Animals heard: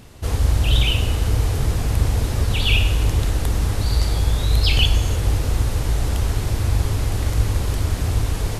Eastern Wood-Pewee, Red-eyed Vireo